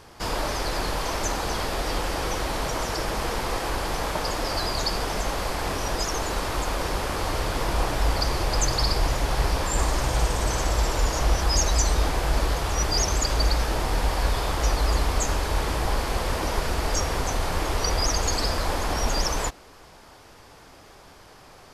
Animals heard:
Cabanis's Wren